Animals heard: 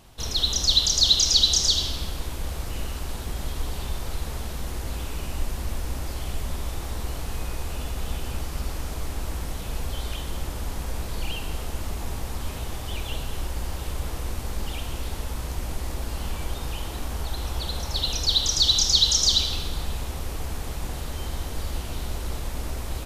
Hermit Thrush, Ovenbird, Red-eyed Vireo